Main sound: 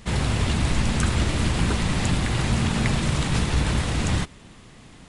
rain